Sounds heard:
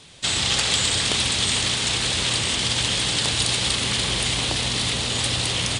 rain, water